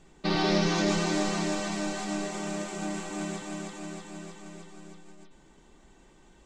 a short synth pad